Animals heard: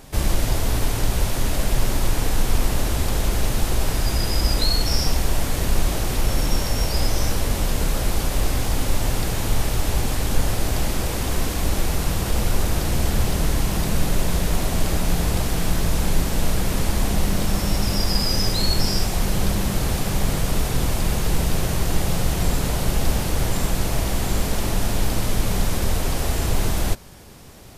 Black-throated Green Warbler